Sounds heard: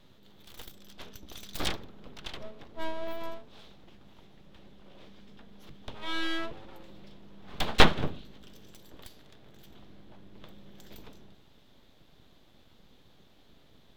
door open close, footsteps, keychain